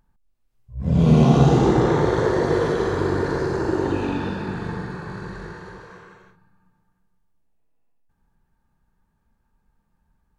Evil creature from within, rate decrease released the beast! "Au de bigdown" tool's is name. Scourge the eardrums of who enters this cave!
Recorded with Zoom H2. Edited with Audacity.